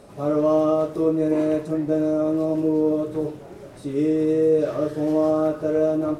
Buddhist chants in Labrang Monastery, Gansu, China
Buddhist chants in Labrang Monastery (Xiahé, Gansu, China)
Recorded in August 2018.